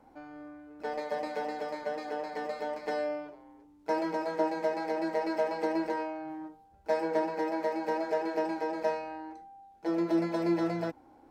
Embellishments on Tar - Left most string pair
Tar is a long-necked, waisted string instrument, important to music traditions across several countries like Iran, Afghanistan, Armenia, Georgia, Republic of Azerbaijan, Turkey and other areas near the Caucasus region. This recording features tar played by Turkish musician Emre Eryılmaz.
He shows a common embellishment played in tar. With each stroke he bends/unbends the string such that the two consecutive pitches are a semitone distant. The stroke and the bending/unbending occurs simultaneously hence the pitch changes gradually rather than discretely. In this recording, Emre plays the left most string pair.
music, embellishments, tar, compmusic, turkey, makam